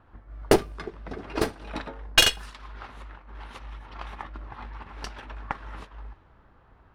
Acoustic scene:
kitchen